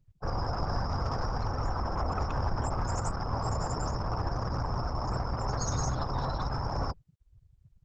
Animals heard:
Black-capped Chickadee